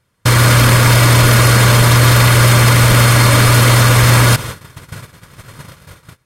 Hitachi DS T7K500 - 7200rpm - FDB
A Hitachi hard drive manufactured in 2006 close up; spin up, and spin down.
This drive has 3 platters.
(HDT725050VLAT80)
hard, rattle, machine, drive, disk, motor, hdd